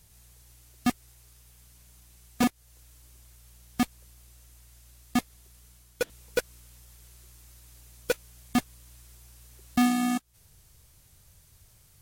Enjoy. Couldn't find it on the net so made it! Comment if you use it please.
Arcade, Computer, Game, Pong, Tennis